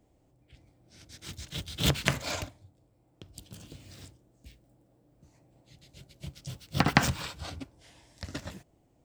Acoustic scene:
kitchen